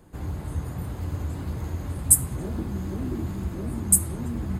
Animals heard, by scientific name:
Microcentrum rhombifolium